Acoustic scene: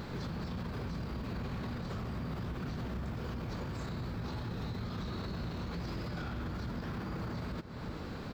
residential area